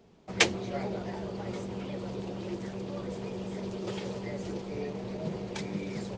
street poeple ambient sound
ambient, people, street